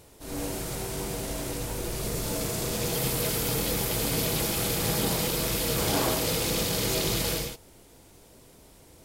Dishwasher water
Close up on the water of a dishwasher.
sink, UPF-CS14, dishwasher, campus-upf, field-recording, water